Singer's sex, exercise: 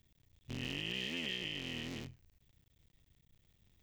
male, arpeggios